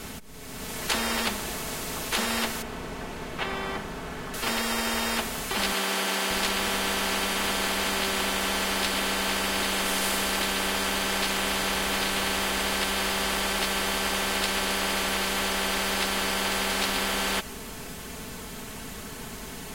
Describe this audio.
PRINTER (SCAN)
Sound of a printer when it scans. Sound recorded with a ZOOM H4N Pro.
Son d’une imprimante lors d’un scan. Son enregistré avec un ZOOM H4N Pro.
HP, printer, office, print, scan, fax